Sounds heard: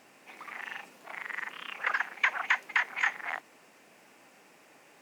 frog, wild animals, animal